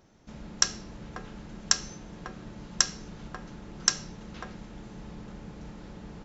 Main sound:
valve